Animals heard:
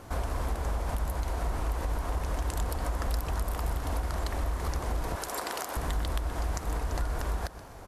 American Crow